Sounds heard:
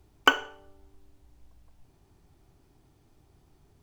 bowed string instrument, musical instrument, music